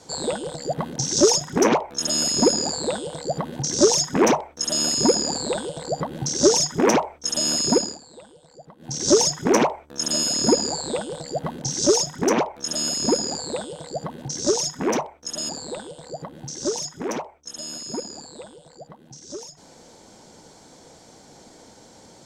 Glitch-like building loop with water and bubble elements.